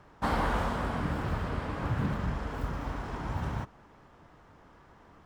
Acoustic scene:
street